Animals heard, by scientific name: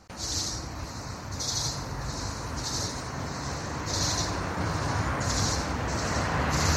Gymnotympana varicolor